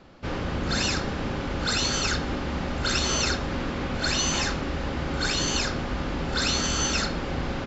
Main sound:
slide rail